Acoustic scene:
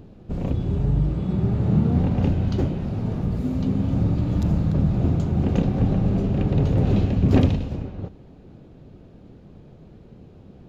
bus